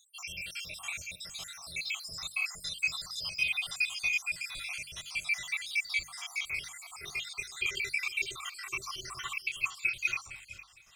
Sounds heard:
engine